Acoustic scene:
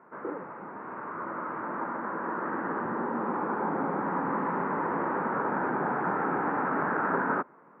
street